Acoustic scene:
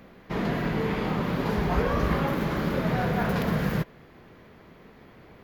subway station